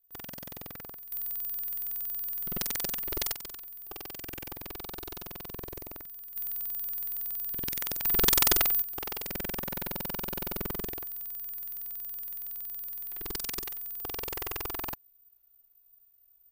Headphone users please turn your volume down! The sound you get is a random screen capture of a short e-mail message. Imported raw into audacity.